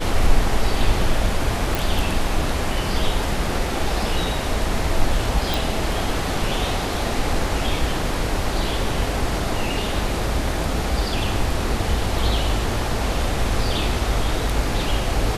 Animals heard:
Red-eyed Vireo